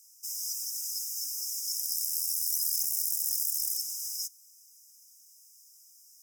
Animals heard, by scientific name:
Conocephalus fuscus